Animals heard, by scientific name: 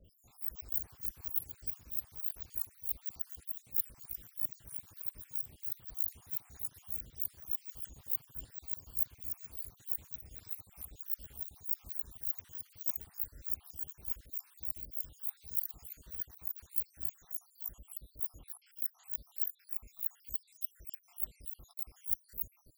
Metrioptera saussuriana